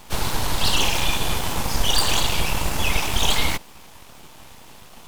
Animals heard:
American Robin, Red-eyed Vireo